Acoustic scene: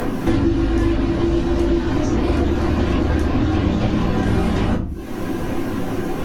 bus